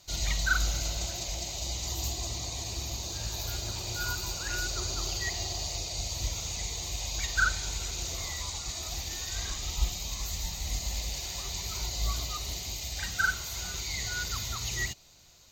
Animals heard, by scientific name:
Psaltoda claripennis